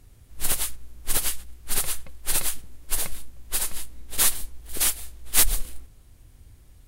Miked at 2-3" distance.
Salt shaken inside plastic container.